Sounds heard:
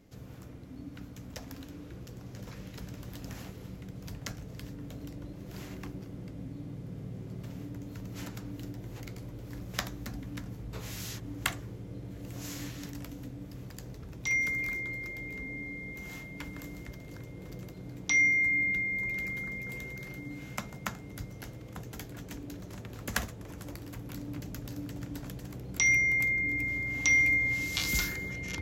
keyboard typing, phone ringing